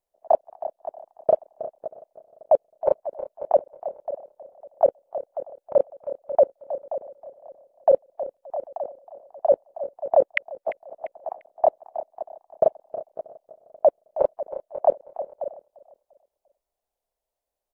CHATTER TWO SONAR
This is a basic sonar bleep, blip, and actually the pings are bat chatter reworked in audacity.